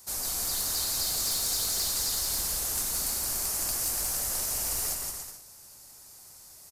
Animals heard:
Black-throated Blue Warbler, Ovenbird